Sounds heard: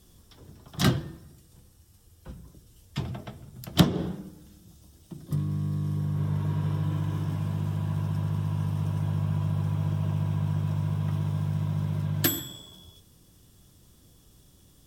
microwave